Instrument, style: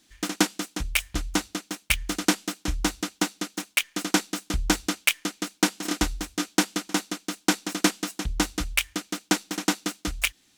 drum kit, latin